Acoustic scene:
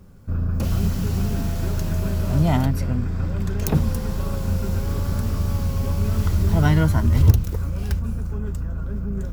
car